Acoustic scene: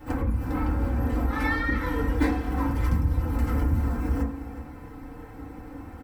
park